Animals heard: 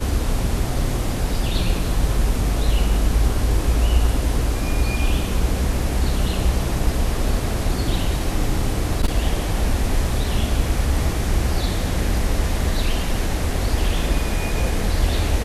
Blue Jay, Red-eyed Vireo